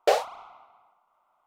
A basic sound effect for a video game.